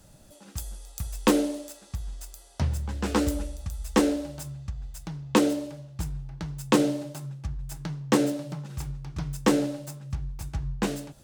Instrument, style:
drum kit, rock